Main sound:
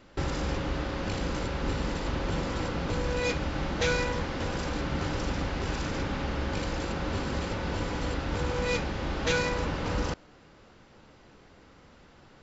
slide rail